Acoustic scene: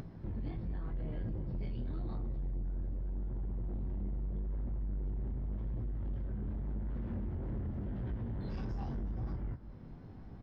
bus